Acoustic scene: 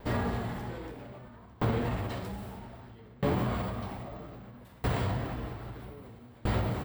cafe